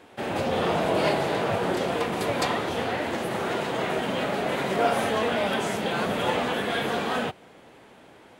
Cricket (Sport)
In the crowd, watching a 20/20 Cricket match between two Australian teams.
2020, cheering, Cricket, crowd, sport